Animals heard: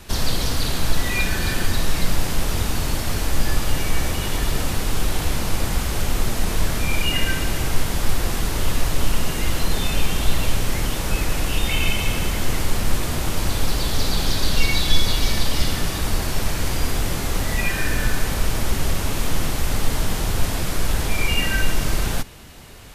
Hermit Thrush, Ovenbird, Rose-breasted Grosbeak, Wood Thrush